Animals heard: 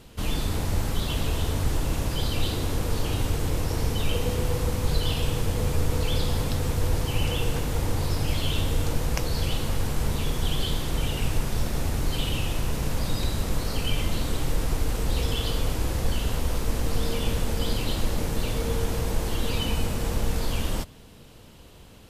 Red-eyed Vireo